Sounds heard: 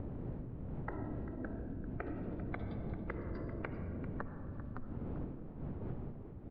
walk and footsteps